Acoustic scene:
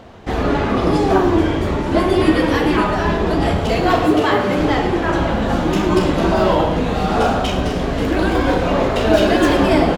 restaurant